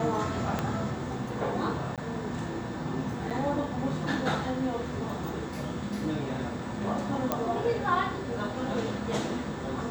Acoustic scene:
cafe